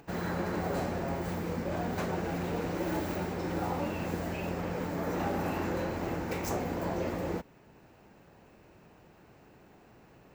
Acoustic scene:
subway station